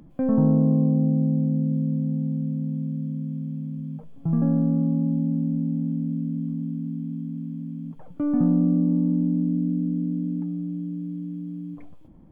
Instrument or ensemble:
electric guitar